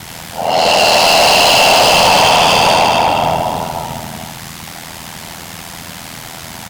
breathe out (6)
A single breath out
Recorded with AKG condenser microphone M-Audio Delta AP
human, air, breathing, breath